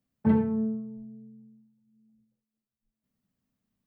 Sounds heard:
bowed string instrument, musical instrument, music